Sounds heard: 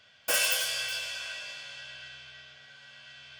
hi-hat, cymbal, percussion, musical instrument, music